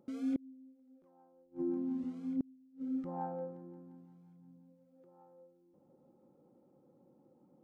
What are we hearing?
Good day. This short sound make by Synth1. Hope - you enjoy/helpful
sounddesign, gamesound, gameaudio, sound-design, sfx